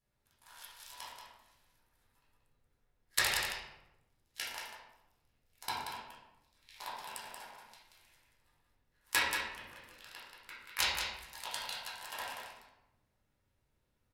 Cracking/Crunching, A
Raw audio created by crunching up prawn crackers close to the recorder. You might be able to use it for bones breaking, but it will probably need some editing on your part.
An example of how you might credit is by putting this in the description/credits:
The sound was recorded using a "H1 Zoom recorder" on 9th January 2016.